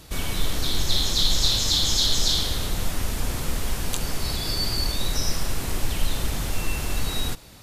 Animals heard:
Black-throated Green Warbler, Blue-headed Vireo, Hermit Thrush, Ovenbird